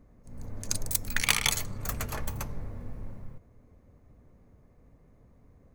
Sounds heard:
coin (dropping), domestic sounds and home sounds